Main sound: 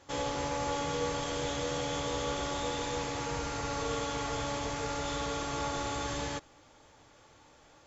fan